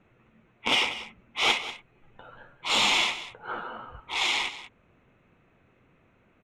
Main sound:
sniff